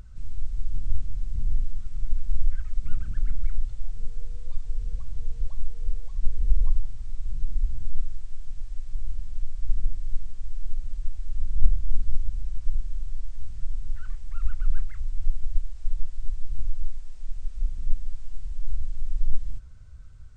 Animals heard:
Band-rumped Storm-Petrel, Hawaiian Petrel